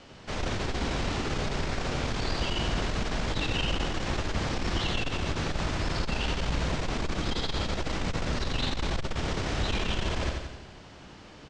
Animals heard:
Red-eyed Vireo